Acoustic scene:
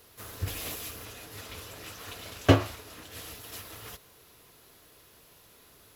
kitchen